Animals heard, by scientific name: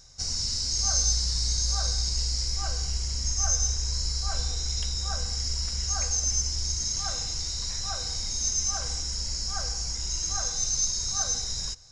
Physalaemus cuvieri